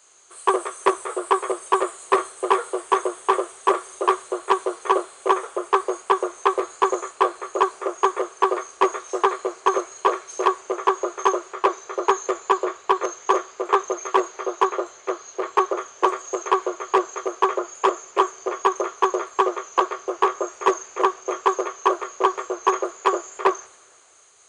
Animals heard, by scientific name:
Boana faber